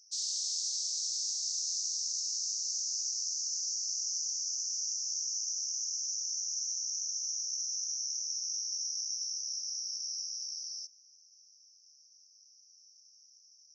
synthetic industrial sounddesign